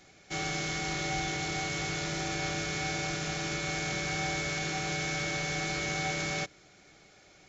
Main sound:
pump